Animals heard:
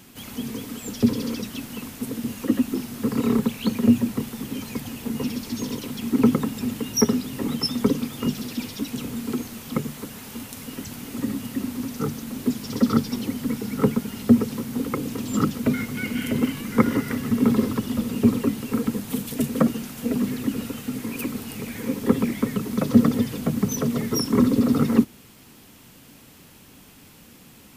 Mariqua Sunbird, Rufous Chatterer